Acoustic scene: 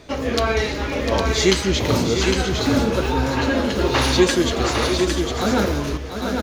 restaurant